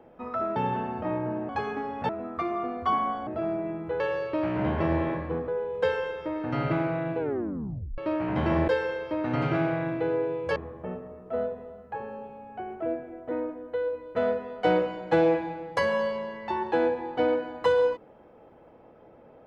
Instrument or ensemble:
solo piano